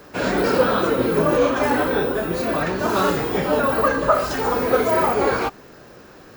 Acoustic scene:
crowded indoor